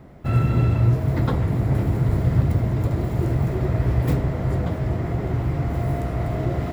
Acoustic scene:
subway